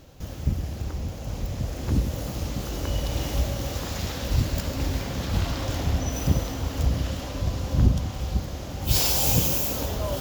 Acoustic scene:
residential area